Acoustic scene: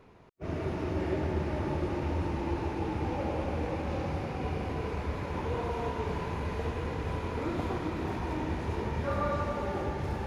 subway station